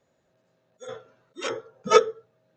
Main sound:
sigh